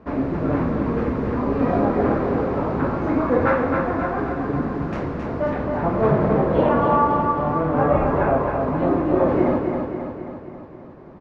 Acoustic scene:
crowded indoor